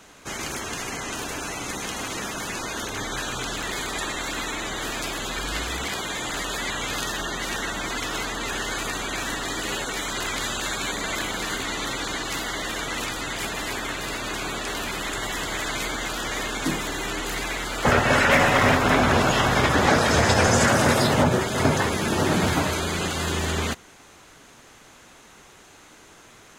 quarry soundscape
this is the soundscape of the quarry site. It' s interesting to listen to the 5 other members of the pack. They're all confined in the same geottaged area, the quarry on river Sabac near Belgrade Serbia. Recorded with Schoeps M/S mikes during the shooting of Nicolas Wagnières's movie "Tranzit". Converted to L/R
noise, soundmark, tranzit, belgrade, river, industry, serbia, field-recording, soundscape